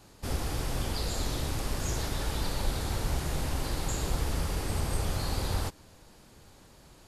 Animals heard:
American Goldfinch, unidentified bird